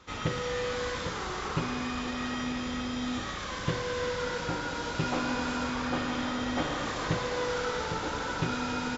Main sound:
slide rail